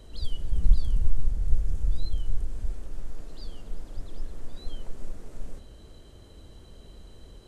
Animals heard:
Hawaii Amakihi